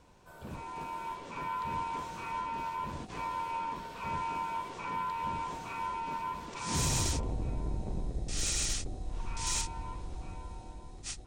factory explosion steam burst
a quick piece i made using various effects, to give the impression of a factory accident in which a fire/explosion occurs, and steam vents and opened etc.
I'm afraid I threw that together 7 years ago when I would have been 14 years old.
were used). If you recognise any of your work in this - just give me a shout/report it; I've got no problem removing this, as I said; did it a long time ago and forgot I'd even made it.
So just be aware there are risks in using this and you'd probably be better just making a new better one to replace this anyway.
Thanks!
factory, fire, explosion, synth, machine